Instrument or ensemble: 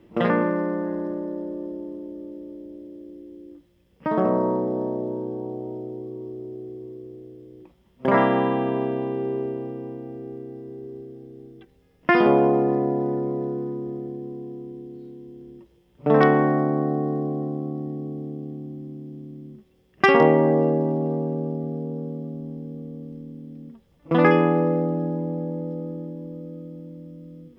electric guitar